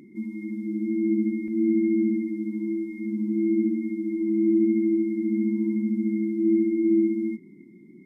Pitched-up version of my randomly generated Subtle Horror Ambience for creepy movies and indie horror games. This version sounds creepier and more alien.
Check also the original and longer low-pitch version of this ambient loop, included in my Alien Algorithm Pack, which sounds more subtle, darker and less noisy than this one.